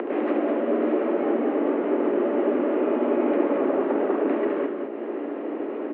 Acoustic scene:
car